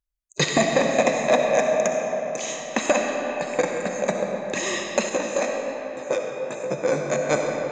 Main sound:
laughter